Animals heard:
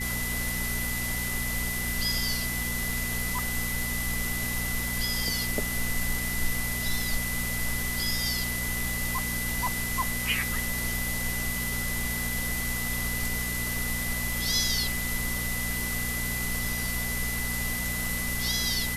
Chinese Hwamei, Hawaii Amakihi